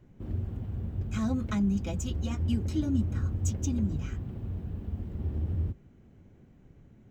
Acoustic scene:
car